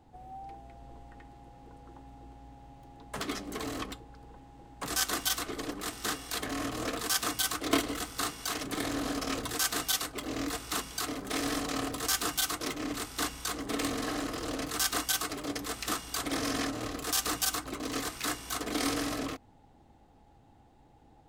slide printer
After the operator has made the slides they are then put through a printer to add any needed information such as numbering or photographer name, etc.
foley, historic, dot-matrix, printer, machine, camera, photography, whirr, raw, sample, click, shutter, sound-museum, bluemoon